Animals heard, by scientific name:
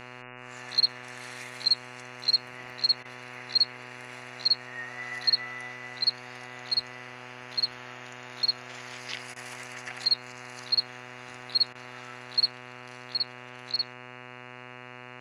Gryllus veletis